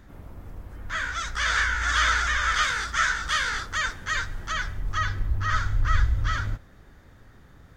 A bunch of crows in a tree talking to another group down the street.